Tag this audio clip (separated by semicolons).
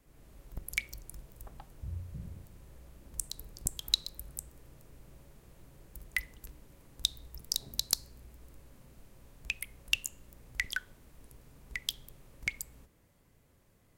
Czech; Pansk; Panska